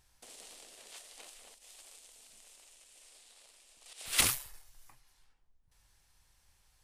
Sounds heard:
insect, wild animals, animal